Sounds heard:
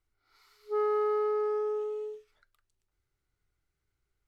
wind instrument and woodwind instrument, musical instrument, music